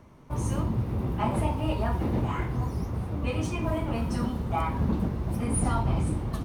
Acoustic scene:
subway